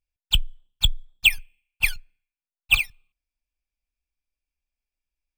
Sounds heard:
chirp and tweet, bird vocalization and bird call and bird song, bird, wild animals, animal